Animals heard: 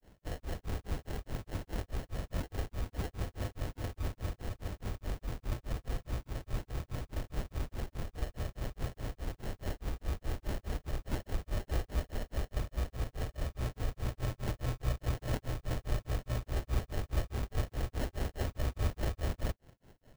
Gray Catbird, Northern Cardinal, Veery